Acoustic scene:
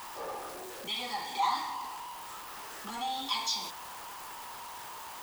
elevator